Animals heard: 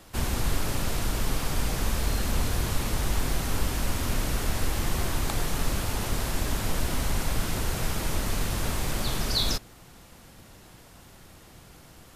Ovenbird